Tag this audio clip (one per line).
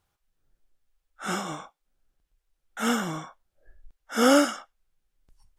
gasp
male
breathy
man
breath
gasps